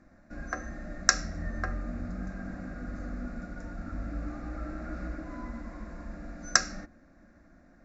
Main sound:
valve